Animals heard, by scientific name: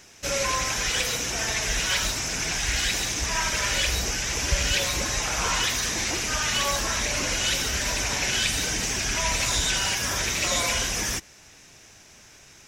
Meimuna opalifera